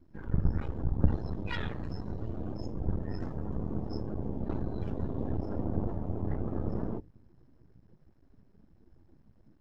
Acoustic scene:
residential area